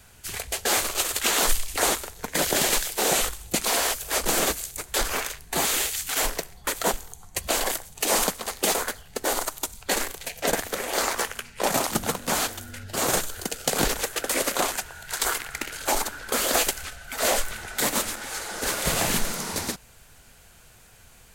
Recorded by Peter Speer. Formatted for use in the Make Noise Morphagene.
Footsteps over ice and snow. Recorded in stereo on a Zoom H6, December 17, 2018 in Asheville, NC.
This Reel has been divided into 24, evenly spaced 4-second Splices.
I've found some great textures through playing the Reel back at 1x speed, with Gene-Size, Morph, Slide and Organize modulated by sequencers, random CV and cycling LFOs. Time stretching the Reel also leads to some fantastic new environments. Enjoy!